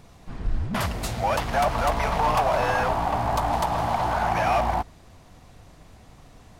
war zone battle clip sample by kris
army, attack, bomb, dramatic, explosion, fight, military, music, punching, radio, shooting, shot, tank, war